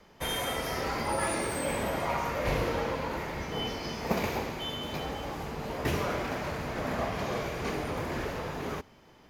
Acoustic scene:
subway station